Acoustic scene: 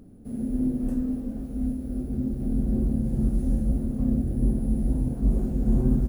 elevator